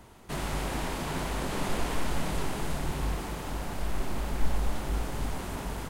THe wind moves the leaves of some trees on a hill. The recorder is placed inside the little house with thw windows and door open.